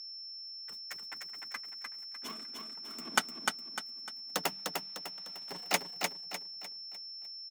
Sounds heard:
footsteps, wardrobe drawer open close, window open close